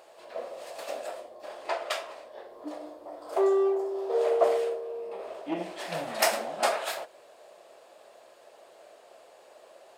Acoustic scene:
elevator